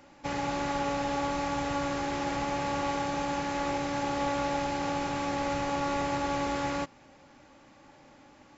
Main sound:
fan